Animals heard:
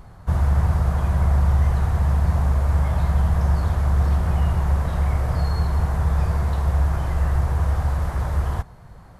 Gray Catbird